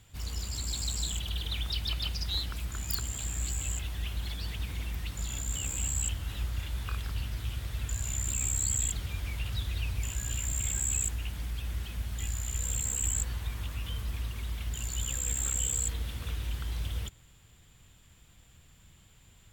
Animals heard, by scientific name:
Pteronemobius heydenii